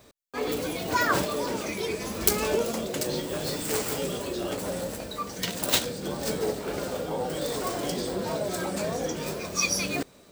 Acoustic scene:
crowded indoor